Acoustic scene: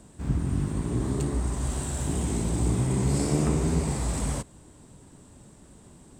street